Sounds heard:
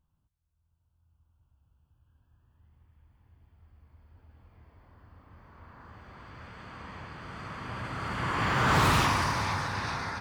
car passing by, car, motor vehicle (road), vehicle